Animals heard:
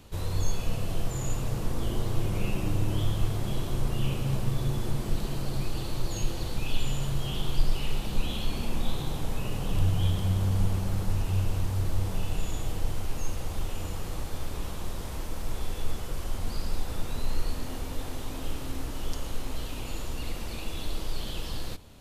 Black-capped Chickadee, Brown Creeper, Eastern Wood pewee, Ovenbird, Scarlet Tanager